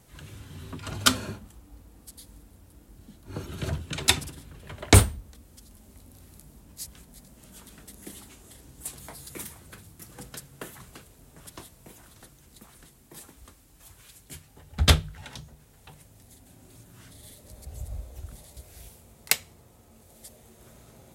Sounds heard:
door open close, footsteps, light switch, wardrobe drawer open close